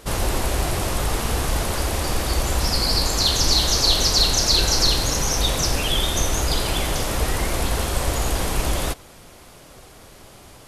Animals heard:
Ovenbird